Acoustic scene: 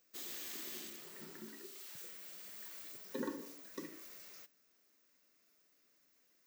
restroom